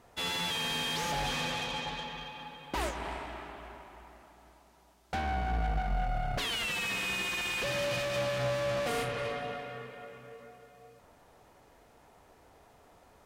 Circuit 7 - Synth 3
Synth Loop
124 BPM
Key of F Minor
hardware, synthesizer, noise, lofi, bass, downtempo, electronic, experimental, industrial, beat, ambient, psychedelic, loop, dance, oregon, dark, analog, music, evolving, electronica, percussion, sample, digital, synth, processed, portland